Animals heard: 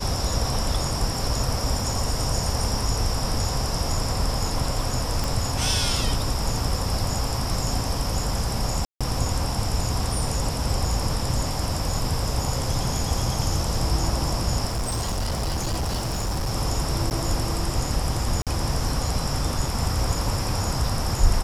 Black-capped Chickadee, Gray Catbird